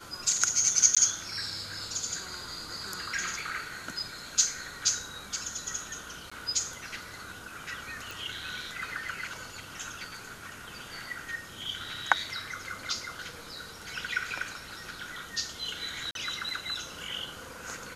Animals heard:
Apapane, Hawaii Amakihi, Omao, Red-billed Leiothrix, Warbling White-eye